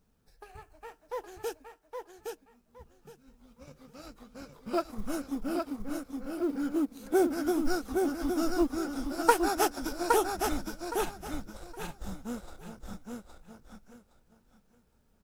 Male screaming very close to the mic
Own personal scream I did for my movie Rain Machine
It's magical to add secretly your own voice to an actor
crazy, falling, pain, yell